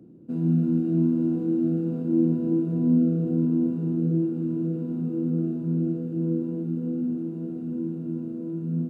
Shadow Maker - Library
So go ahead and use it in your projects! I am thrilled to hear from you if you can use it in something. I hope you find this atmospheric evil soundscape inspiring!
Made mostly in Audacity.
Evil, Cinematic, Creepy, Dark, Background